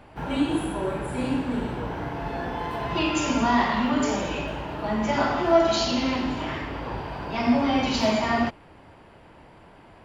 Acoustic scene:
subway station